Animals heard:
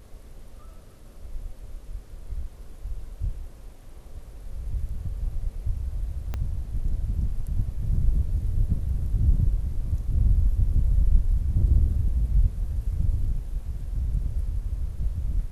Canada Goose